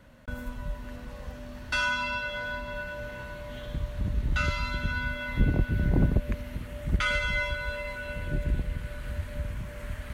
Large hourly bell ringing